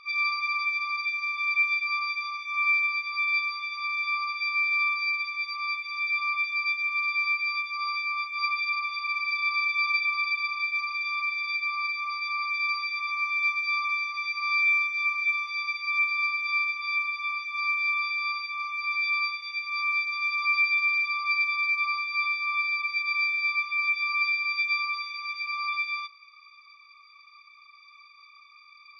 LAYERS 014 - THE YETI-99
LAYERS 014 - THE YETI is an extensive multisample package containing 128 samples. The numbers are equivalent to chromatic key assignment covering a complete MIDI keyboard (128 keys). The sound of THE YETI is one of a beautiful PAD. Each sample is more than minute long and has a sweet overtone content. All samples have a very long sustain phase so no looping is necessary in your favourite samples. It was created layering various VST instruments: Ironhead-Bash, Sontarium, Vember Audio's Surge, Waldorf A1 plus some convolution (Voxengo's Pristine Space is my favourite).
pad, overtones